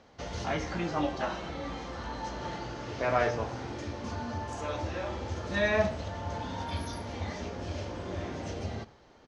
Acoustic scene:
elevator